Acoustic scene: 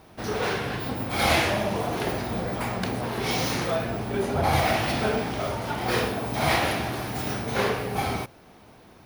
cafe